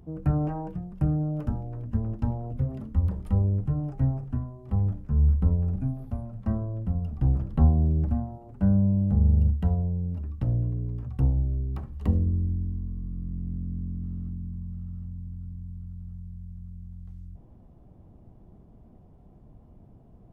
Acoustic bass test 1
1, acoustic, test, superlux, u3, clamp, field, near, s241, bass, recording, bridge